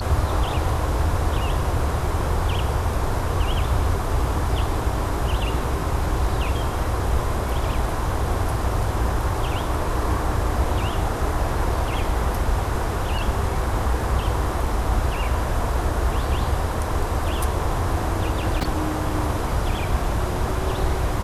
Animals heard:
Red-eyed Vireo